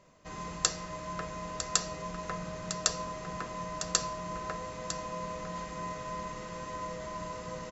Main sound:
valve